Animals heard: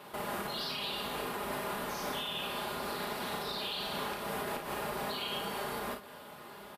Red-eyed Vireo